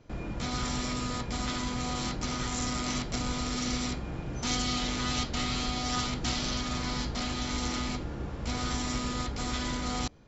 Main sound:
slide rail